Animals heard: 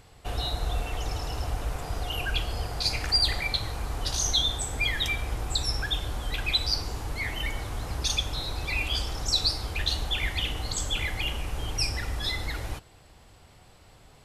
Eastern Towhee, Gray Catbird